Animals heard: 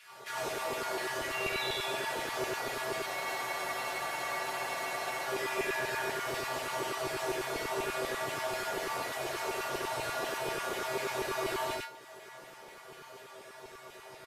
Wood Thrush